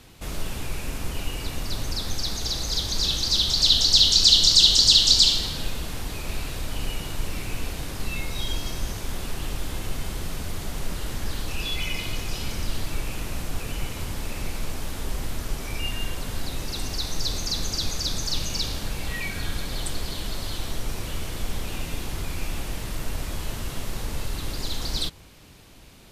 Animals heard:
American Robin, Black-throated Blue Warbler, Ovenbird, Red-breasted Nuthatch, Wood Thrush